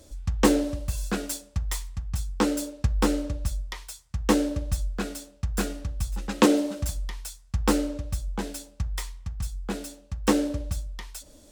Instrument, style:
drum kit, rock